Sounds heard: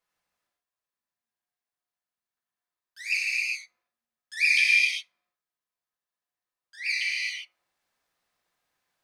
bird vocalization and bird call and bird song, bird, wild animals, animal